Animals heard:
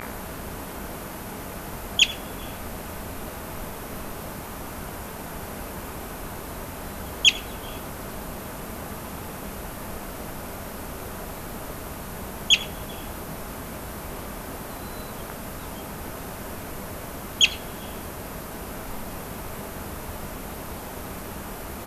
White-crowned Sparrow